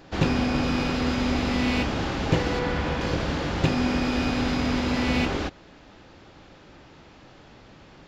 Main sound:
slide rail